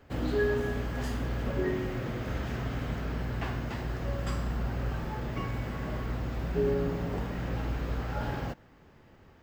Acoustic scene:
cafe